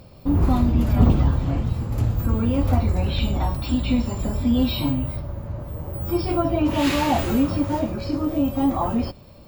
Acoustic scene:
bus